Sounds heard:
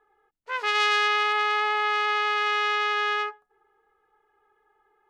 trumpet, brass instrument, musical instrument, music